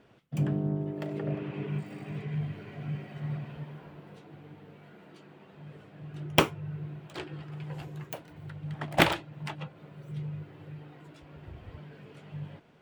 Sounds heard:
light switch, microwave, window open close